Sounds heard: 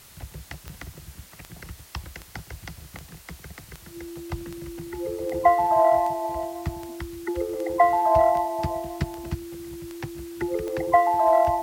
keyboard typing, phone ringing